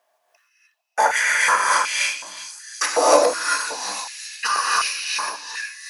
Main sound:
cough